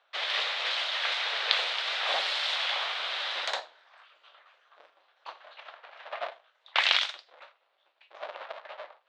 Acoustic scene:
restroom